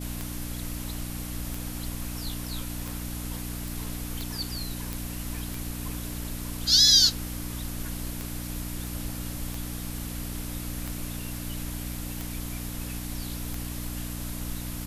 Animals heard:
Hawaii Amakihi